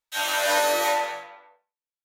cool-buzz
Cool buzz or de-rezzing sound.
electronic, buzz, sound-design